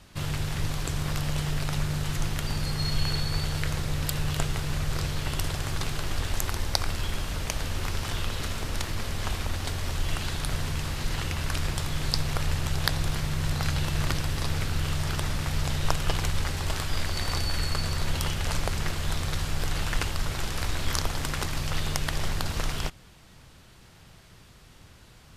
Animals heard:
Broad-winged Hawk, Red-eyed Vireo